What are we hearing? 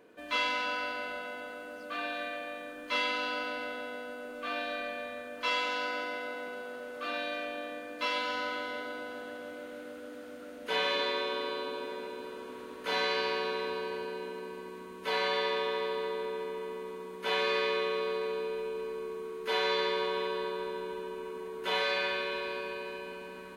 church clock striking
Church clock of Baiersbronn, a small town in the Black Forest region of southern Germany, striking nine o´clock. Lower frequences cut. OKM binaurals with preamp into Marantz PMD751.
time, church, bell, binaural, clock, strike